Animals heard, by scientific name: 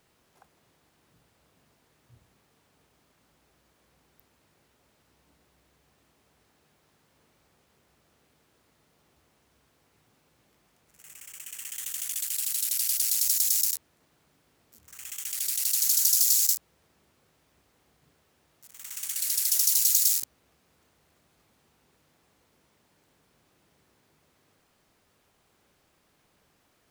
Chorthippus biguttulus